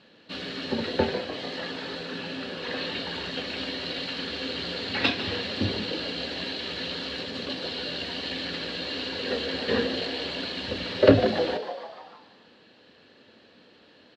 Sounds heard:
cutlery dishes, running water